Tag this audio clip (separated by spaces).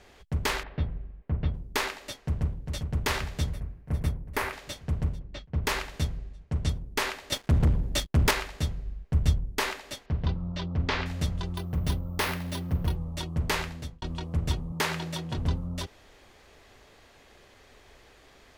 bass claps classic drums hip hop kick loop old rap sample school